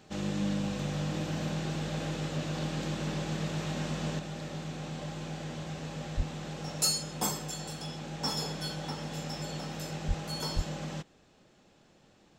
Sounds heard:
coffee machine, cutlery dishes, microwave